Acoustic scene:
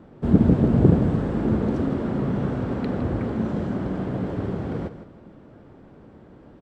street